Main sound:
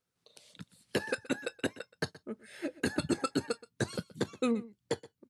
cough